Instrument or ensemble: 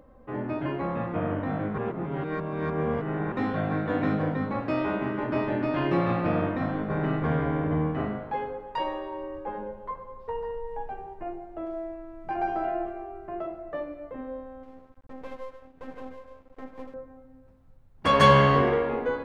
solo piano